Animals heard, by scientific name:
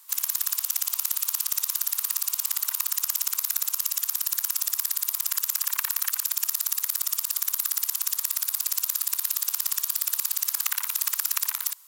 Omocestus viridulus